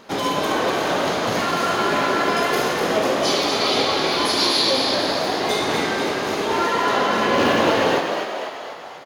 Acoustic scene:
subway station